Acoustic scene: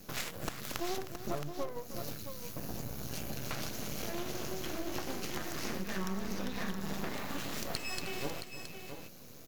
elevator